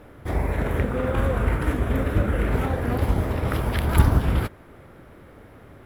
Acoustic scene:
residential area